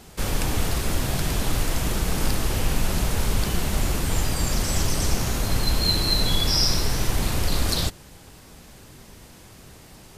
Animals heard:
Black-throated Blue Warbler, Black-throated Green Warbler, Blackburnian Warbler, Ovenbird